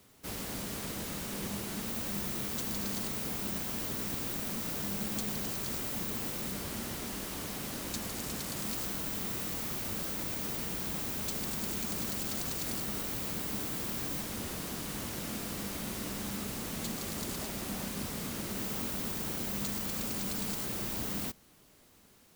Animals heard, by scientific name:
Chorthippus albomarginatus